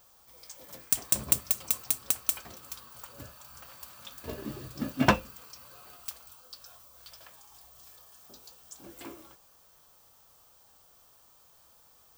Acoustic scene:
kitchen